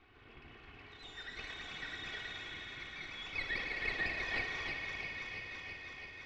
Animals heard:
White-browed Robin-Chat